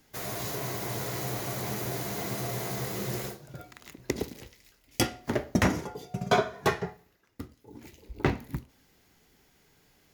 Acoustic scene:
kitchen